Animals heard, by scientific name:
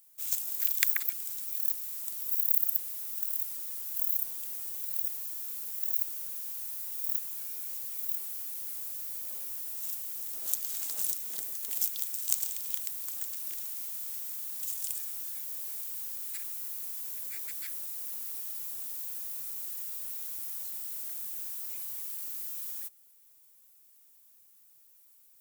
Baetica ustulata